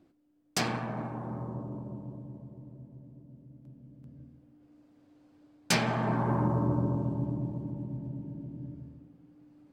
Working on a large stainless steel tank